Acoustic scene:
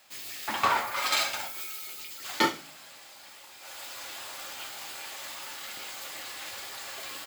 kitchen